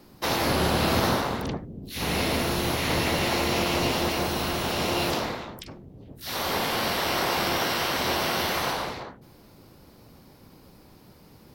motor noise
Electric motor sounds
mechanical, sounds